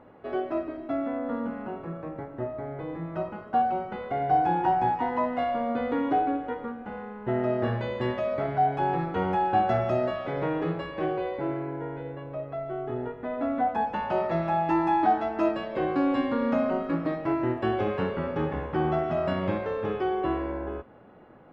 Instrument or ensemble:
solo piano